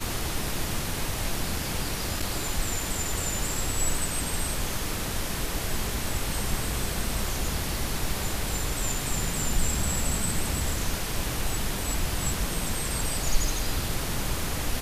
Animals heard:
Golden-crowned Kinglet, Yellow-rumped Warbler